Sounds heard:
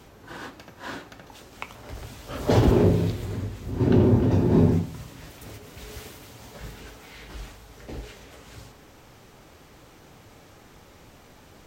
footsteps